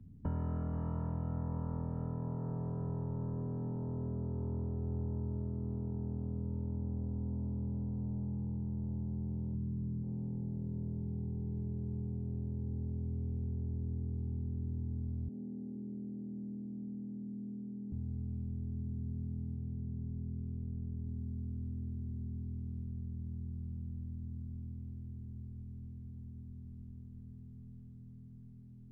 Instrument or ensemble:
grand piano